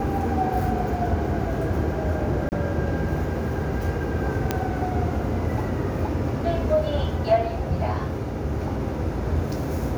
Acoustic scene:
subway